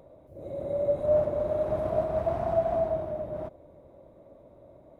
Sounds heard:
wind